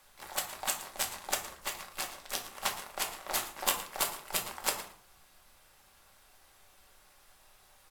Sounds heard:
rattle (instrument), percussion, musical instrument, music